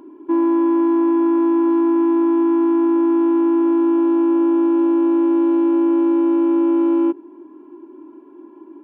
User name fmagrao's sound 80761__fmagrao__siren was stretched, put in a sampler and played at C3.
It is a modification of this
An earlier version of my modification can be found at
Thanks again to these users for providing the original samples.
Regards
Crusoe
danger, warning, drone, attack, siren, shrill, testing, air-raid, war